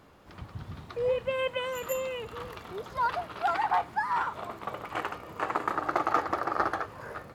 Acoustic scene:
residential area